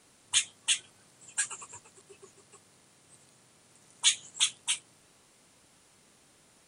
Squirrel Chatter 4 3 2016 Lincoln Nebraska
The sound of an aggravated squirrel not thrilled that our dog is patiently waiting for it to descend from its perch in one of our backyard trees.
field-recording, aggravated, chattering, Squirrel